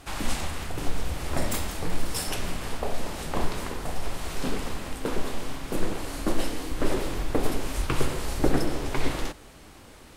porch door lock
Nine-story building. Open door-lock on the porch and go. Hear footsteps.
Recorded at 2012-10-14.
door-lock, city, porch, footstep, lock, steps, town, step